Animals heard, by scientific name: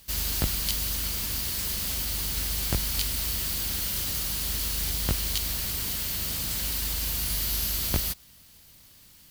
Leptophyes albovittata